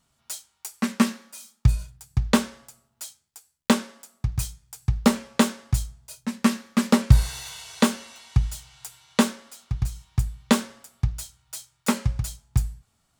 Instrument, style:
drum kit, rock